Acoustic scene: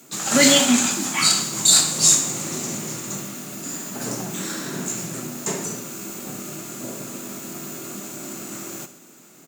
elevator